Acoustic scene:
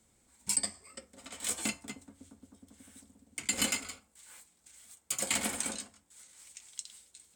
kitchen